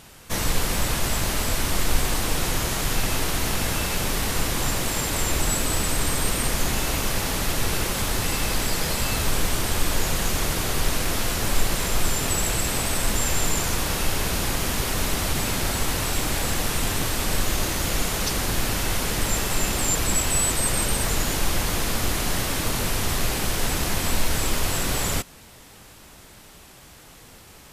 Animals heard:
Golden-crowned Kinglet, Red-breasted Nuthatch